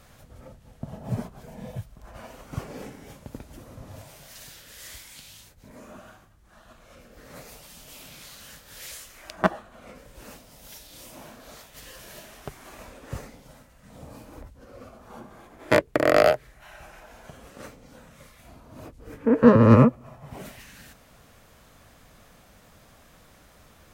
texture plastic
sound texture- plastic. created by slowly pressing & moving my fingers on an old Nagra III case.
MJ KM-319-> TC SK48.
movement, plastic, slow-movement, texture